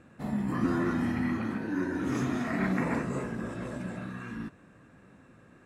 Zombie Group 7D
Multiple people pretending to be zombies, uneffected.
group, roar, undead